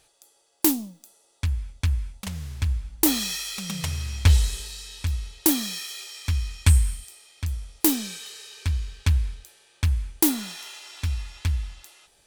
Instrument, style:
drum kit, rock